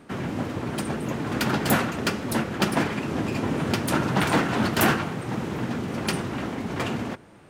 Barn Wind 004
This is a recording in a run-down old barn during a heavy windstorm. Lots of rattling shingles, doors, etc.
Recorded with: Sound Devices 702T, Sanken CS-1e
storm, door, rattle, shake, wood, barn, gust, gate, country, wind